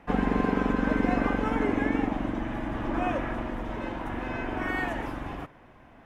161125-002americanfootball-mono-mxl4000
American football in Lexington, Kentucky.
school, crowd, football, high